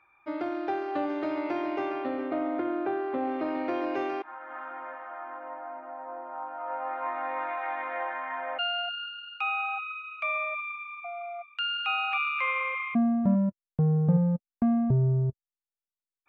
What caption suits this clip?
Mgreel piano, synths and trains
I put together a few synth lines, piano, melodies, a bass-line, one rhythmic train field recording and a 20 second field recording of a train passing by. See it as separated tracks from a song.
The synths lines were created in Ableton Live at 110 BPM..
This is my first mgreel with a bit of musicality. All suggestions are welcomed.